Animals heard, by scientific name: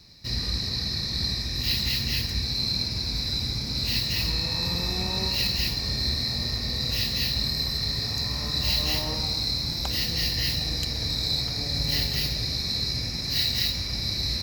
Pterophylla camellifolia